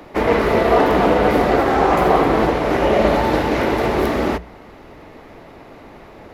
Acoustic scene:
subway station